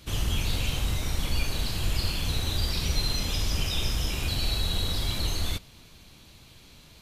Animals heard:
Black-and-white Warbler, Red-eyed Vireo, Winter Wren